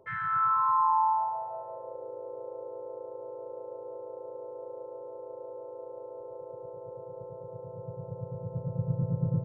This is part of a soundesign work for the new memorymoon vsti that emulate the legendary Memory Moog synthesizer! Released after 15 moths of development by Gunnar Ekornås, already known for the amazing work on the Arppe2600va and Minimogue as member of Voltkitchen crew.
The pack consist in a small selection of patches from a new bank of presets called "moon mobile bank", that will be available as factory presets in the next update ..so take it just like a little tease.
This sound is modulated by LFO and you will notice the filter cutoff opening slowly until the end. Onboard effects, no additional processing.